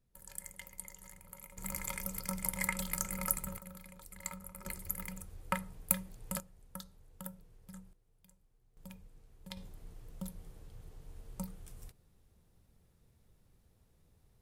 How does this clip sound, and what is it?
baby birth showerdrain
Sounds from the hospital during the birth of a baby, shower drain recorded with DS-40.